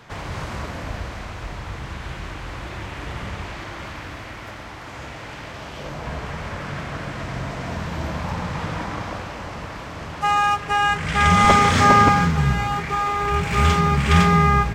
This is a traffic atmosphere from Sofia city with loud horn at the end.
city-traffic, city-recording, car-horn